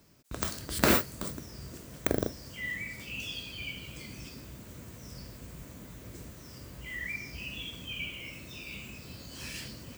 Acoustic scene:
park